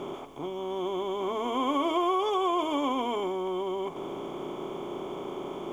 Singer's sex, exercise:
male, scales